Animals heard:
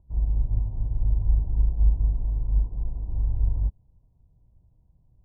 Hawaii Amakihi